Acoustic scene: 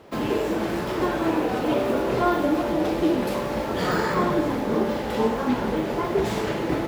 subway station